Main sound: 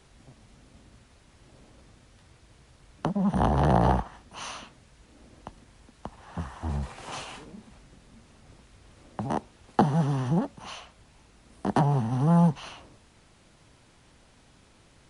snoring